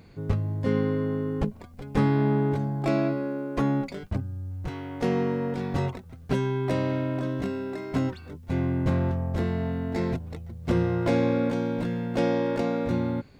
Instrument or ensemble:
acoustic guitar